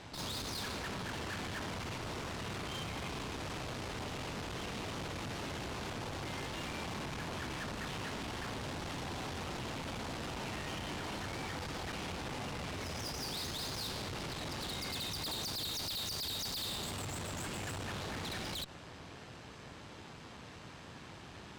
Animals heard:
American Robin, Black-and-white Warbler, Chestnut-sided Warbler, Ovenbird, Wood Thrush